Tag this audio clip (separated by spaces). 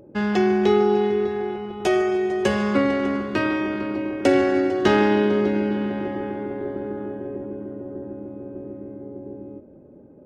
digital sample chords hit music melody video synth samples synthesizer 8-bit sounds loop drums game loops drum awesome